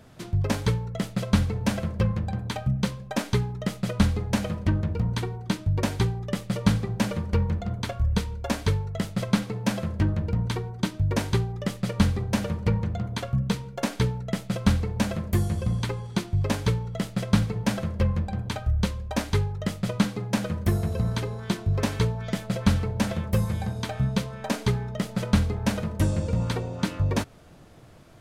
this shit is kinda groovy you should scat over it
sick, beatz, rap, screamo, cry, production, beats, hxc, death-metal, synth-punk, no-shame, beat